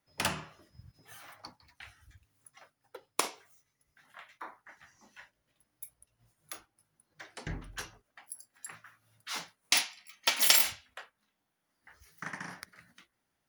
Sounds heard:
door open close, keychain, light switch